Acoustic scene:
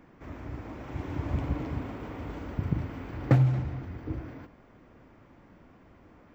residential area